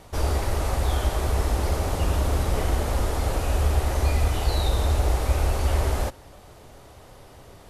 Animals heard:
Red-winged Blackbird, unidentified bird